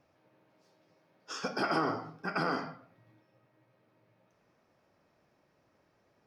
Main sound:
throat clearing